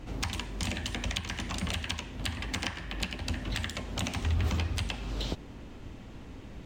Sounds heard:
keyboard typing